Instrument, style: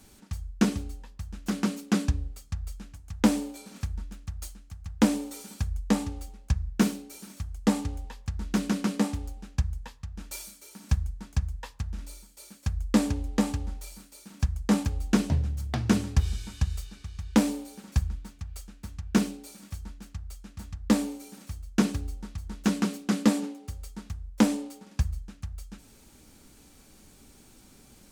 drum kit, rock